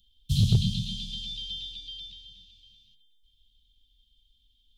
Victory Sound 1
Created this for a video game I'm developing with a bunch of friends. Hopefully someone else will be able to make use of it for a game or something as well!
Produced with Ableton.
orchestral-victory-sound, success, victorious, victory, victory-sound, video-game, video-game-victory-sound, win-sound-effect